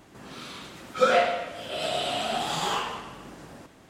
20061013.good.mornig.papa
WARNING: Disgusting sound. An old man in my neighbourhood clearing his throat. / mi vecino viejo gargajeando.
phlegm, oldman, revolting